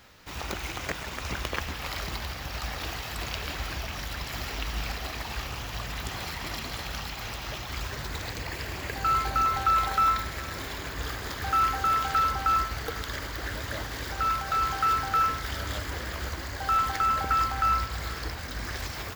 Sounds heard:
footsteps, phone ringing, running water